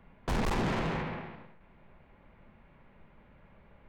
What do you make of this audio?
description for this one is going to be small, this was an inspired replication of an old sound effect using metal tones and aggressive distortion use and editing.
metallic, explosion, loud, fire